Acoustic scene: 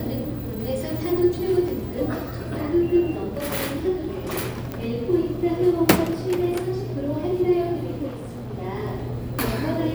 crowded indoor